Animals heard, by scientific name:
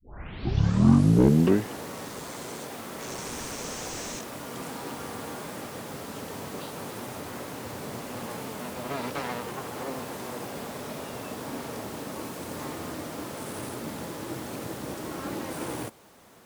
Omocestus raymondi